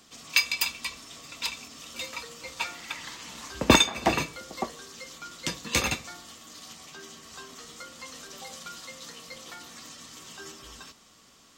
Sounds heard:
cutlery dishes, phone ringing, running water